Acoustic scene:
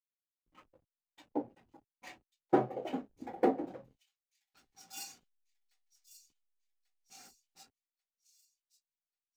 kitchen